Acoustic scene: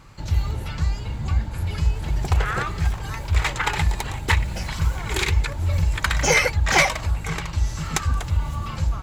car